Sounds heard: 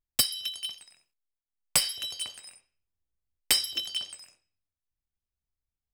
shatter, glass